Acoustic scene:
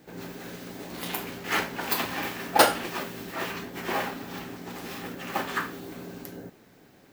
kitchen